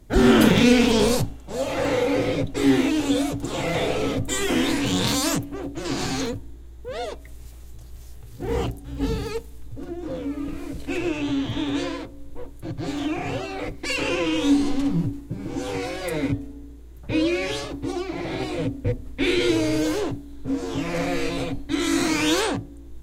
Household, Sink - Rubbing Fingers on Sink Spigot (Shriek, Creature Death, Scream)
The spigot of a metal sink being twisted and rubbed with damp fingers. Possibly good for creature scream or whine sfx.
Friction, Horror, Household, Rubbing, Scream, Tension